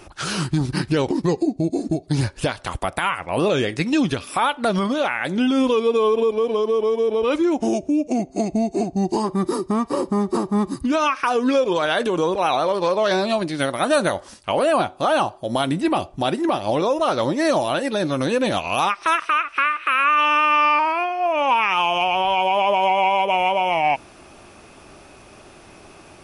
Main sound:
laughter